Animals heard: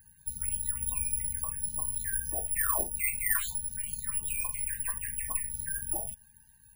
Chestnut-capped Brushfinch, White-tipped Dove